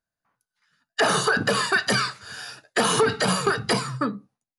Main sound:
cough